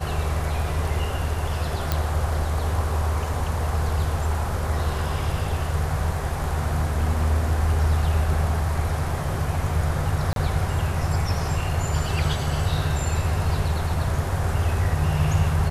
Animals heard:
American Goldfinch, Northern Cardinal, Red-winged Blackbird, Song Sparrow